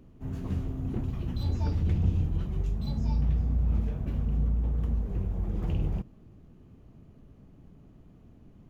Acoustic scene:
bus